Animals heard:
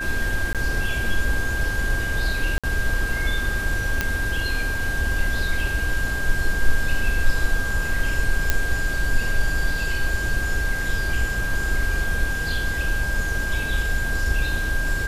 Black-throated Green Warbler, Red-eyed Vireo